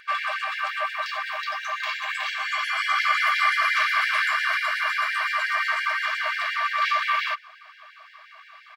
Made with reason + absynth mastered and mixed in Audition.Tried to make a unique heavenly sound so... enjoy :]
angel, vocal, synth, cinematic, trip, hell, female, demon, pad, ambience, chord, heaven, ghost